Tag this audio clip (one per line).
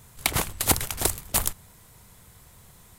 nature
foot
steps
forest
field-recording
footstep
walk
footsteps
walking